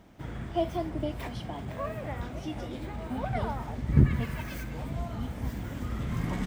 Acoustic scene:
residential area